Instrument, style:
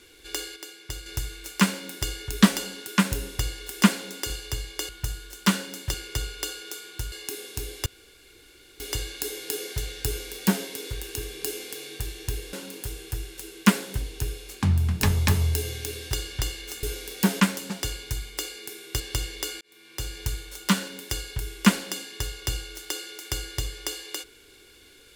drum kit, latin